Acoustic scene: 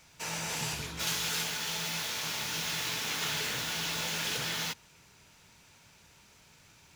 restroom